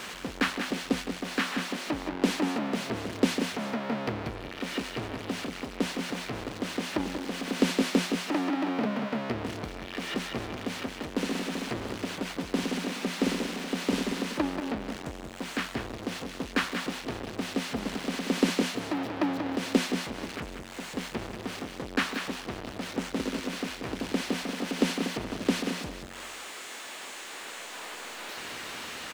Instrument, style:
drum kit, latin